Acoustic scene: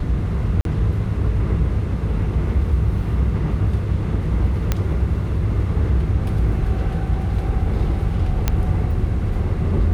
subway